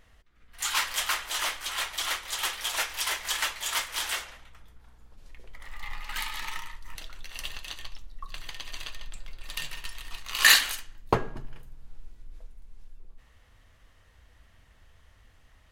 martini shake pour
Cocktail shaker with ice sounds, opened, poured and set on countertop recorded with a Sterling Audio ST51 condenser mic